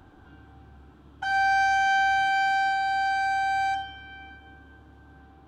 Räjähdys, varoitussireeni / Explosion and a warning siren at a construction site, recorded inside
Räjähdys ja sireeni rakennustyömaalla. Äänitetty sisällä.
Äänitetty / Rec: Zoom H2, internal mic
Paikka/Place: Suomi / Finland / Helsinki
Aika/Date: 25.01.2017
Suomi, Finnish-Broadcasting-Company, Soundfx, Interior, Yle, Warning-siren